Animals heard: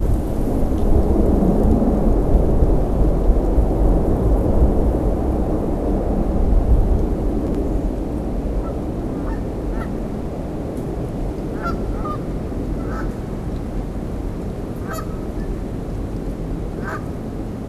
Canada Goose